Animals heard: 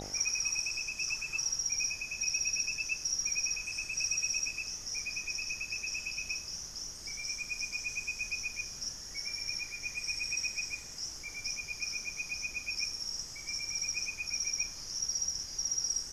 Black-faced Antthrush, Long-winged Antwren, Plain-winged Antshrike, Plumbeous Antbird, Thrush-like Wren